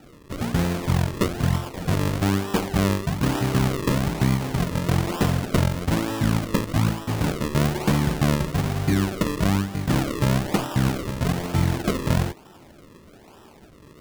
regal bank infomercial
This is a clip I created for the play/production 'Chickens'. This clip was used in the scene where a commercial was required and used as a background clip while the actor recited the ad for this commercial.
commercial, bank, tune